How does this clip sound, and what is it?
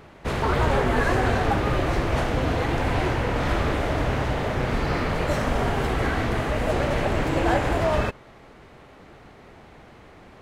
Recorded in august 2016 at Madrid airport with a ZOOM H6 (probably MS mic/RAW)
ambient, reverb, field-recording, airport, people, noise, announcement, ambience